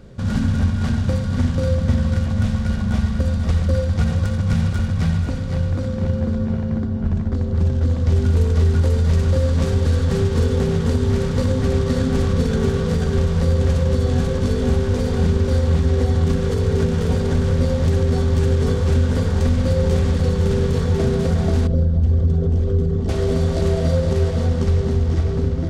Caution headphone wearers. This is a big sound with lots of reverb that adds syncopation. Has a variety of changing rhythms and a totally human sound because the drum loops are made from keyboard midis processed through the daw's virtual synth. Hope you enjoy it.